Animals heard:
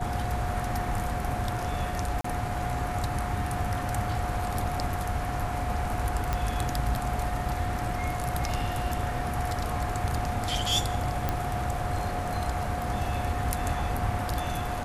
Blue Jay, Common Grackle, Red-winged Blackbird